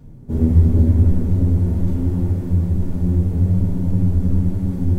KELSOT25 long quiet receeding slide
Booming sound created via an avalanche on Kelso Dunes.